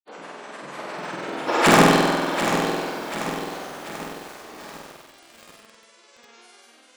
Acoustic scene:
street